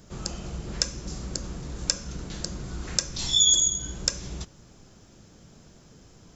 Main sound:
valve